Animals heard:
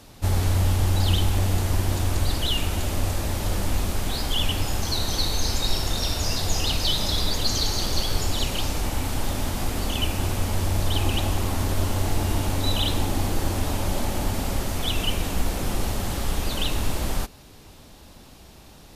Chestnut-sided Warbler, Indigo Bunting, Red-eyed Vireo